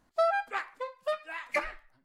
Playing and yelling on the alto sax.